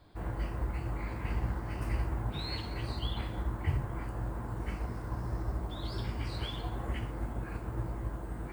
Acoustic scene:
park